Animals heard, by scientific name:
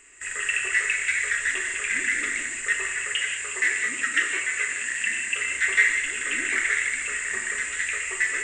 Boana bischoffi, Boana faber, Leptodactylus latrans, Sphaenorhynchus surdus